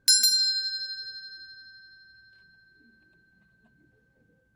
The sound of a bell.